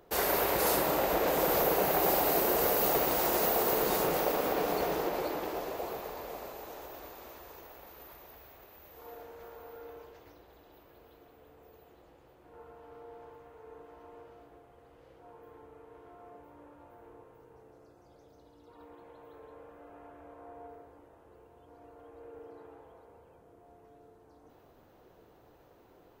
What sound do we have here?
A recording of an Amtrak train going through Cornelia near downtown at 6:00 AM. Goes by pretty quickly.
fast, loud, Public, Transportation, Countryside, Country, Travel, Amtrak, Trains, Free, Locomotive, quick, Transport, Georgia, Train